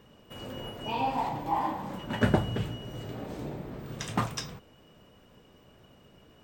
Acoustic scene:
elevator